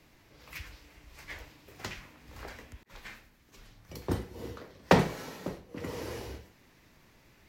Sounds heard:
footsteps